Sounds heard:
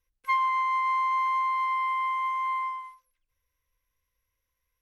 wind instrument and woodwind instrument, musical instrument, music